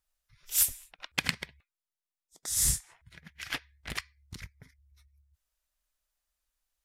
cola-bottle
a plastic cola bottle opened and closed.